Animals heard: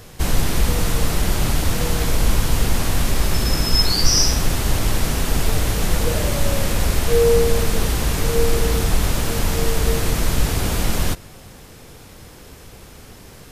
Black-throated Green Warbler, Mourning Dove